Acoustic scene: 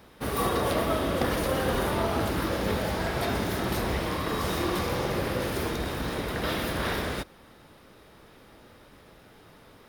subway station